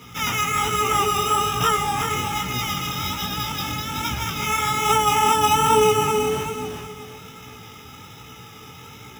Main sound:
mosquito